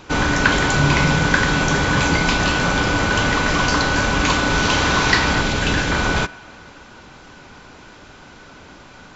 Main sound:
pump